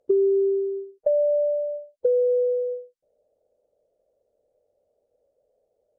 A320 tritone chime
This tri-tone chime can be heard on some Airbus aircraft. It is used when the crew is about to make an announcement.
A320, Aircraft, Airplane, Announcement, Captain, Chime, Plane, Seatbelt